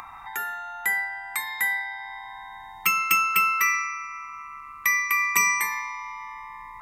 xmas bellis1
Especially for Christmas. These sounds are made with vst instruments by Hörspiel-Werkstatt HEF